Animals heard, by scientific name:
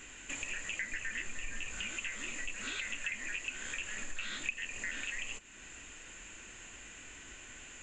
Boana bischoffi, Leptodactylus latrans, Scinax perereca, Sphaenorhynchus surdus